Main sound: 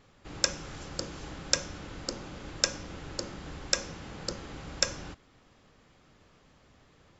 valve